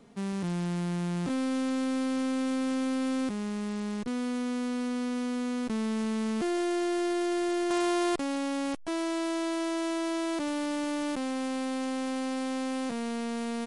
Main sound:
rooster crow